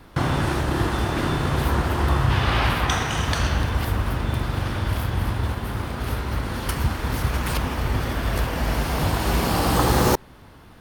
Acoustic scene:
residential area